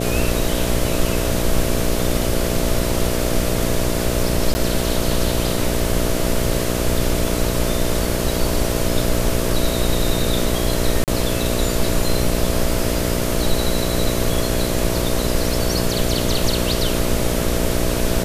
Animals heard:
Northern Waterthrush, Purple Finch, Winter Wren